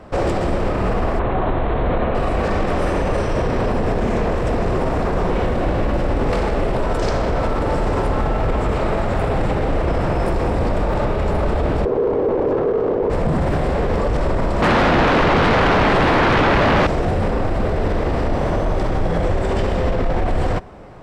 Airport hall ambience recorded with the Marantz PMD 661 MKII internal stereo mics.
soundscape, terminal, field-recordings, airport, people, aeropuerto, airport-hall